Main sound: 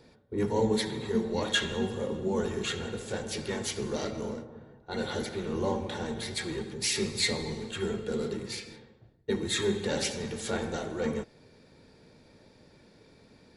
speech